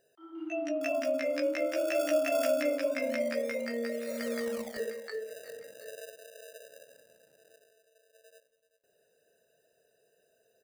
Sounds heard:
marimba and xylophone, mallet percussion, percussion, musical instrument, music